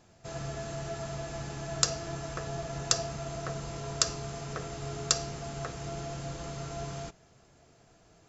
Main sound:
valve